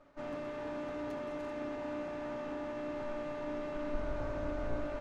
Machine Whirring
Some machine recorded through a grate in the ground.
binaural, hum, industrial, machine